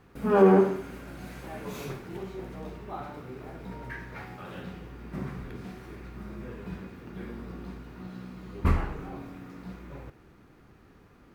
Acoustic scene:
cafe